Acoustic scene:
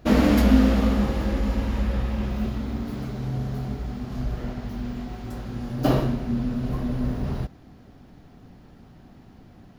elevator